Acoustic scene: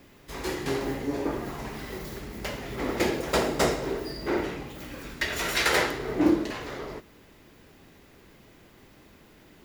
restaurant